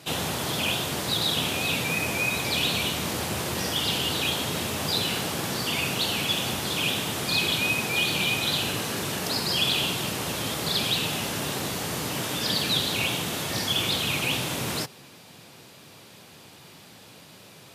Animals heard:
Red-eyed Vireo, Tufted Titmouse